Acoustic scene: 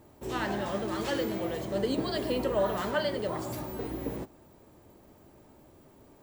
cafe